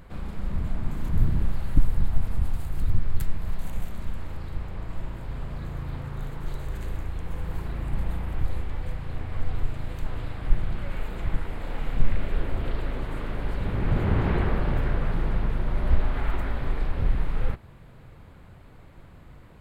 Mascletà (rythmical composition of firecrackers blasts typical of Valencia) recorded from a square near the source. The surrounding buildings create a perception of distance and blur the shots.
The firecrackers blasts create a war-like ambience, with the sounds of the city mixed with the distant shots.
Recorded with head-worn binaural Soundman OKM microphones. A helicopter is can be heard half way into the recording.
recorded about 14h00 on 11-03-2013